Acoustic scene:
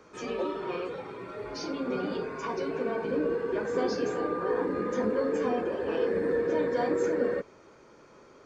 subway